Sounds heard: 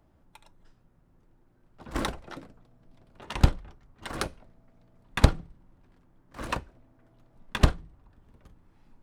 slam, door, domestic sounds and home sounds